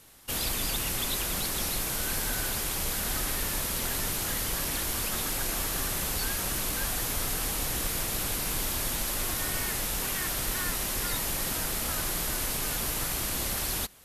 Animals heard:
Erckel's Francolin, Hawaii Amakihi, House Finch